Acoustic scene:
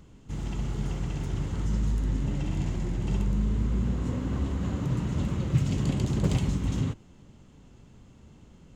bus